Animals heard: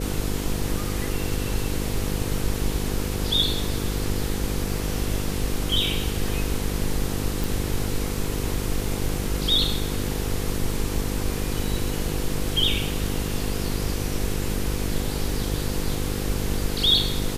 Blackburnian Warbler, Blue-headed Vireo, Common Yellowthroat, Hermit Thrush, Red-winged Blackbird